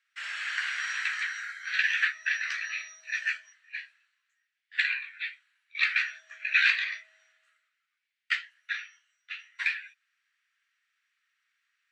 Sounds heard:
vacuum cleaner